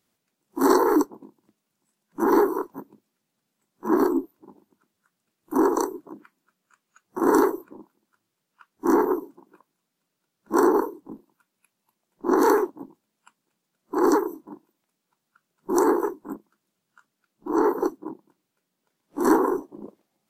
Loud bunny rabbit snoring
Courtesy of my little boy bunny, Phoenix! (He's currently fighting a sinus infection; normally you can't hear bunnies snore like this. In fact, if you DO hear your rabbit making sounds like this, you should take them to a vet ASAP.)
Recorded for the visual novelette, Francy Droo 2.
breathing, bunny, loud, rabbit, respiratory, rest, resting, sinus-infection, sleep, sleeping, snore, snoring